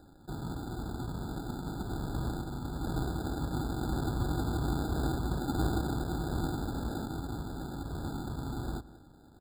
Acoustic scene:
subway